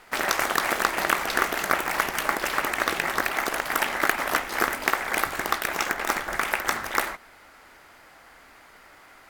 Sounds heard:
applause, human group actions